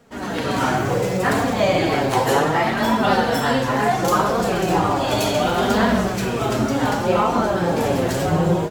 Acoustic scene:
cafe